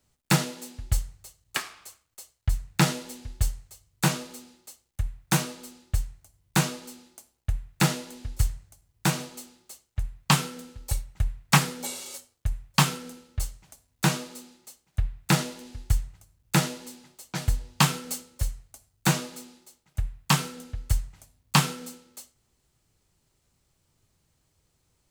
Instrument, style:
drum kit, soul